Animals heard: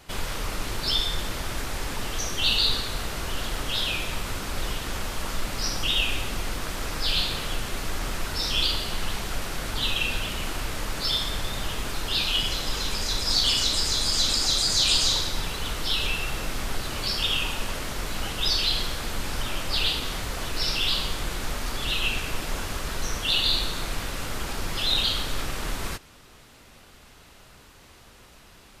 Ovenbird, Red-eyed Vireo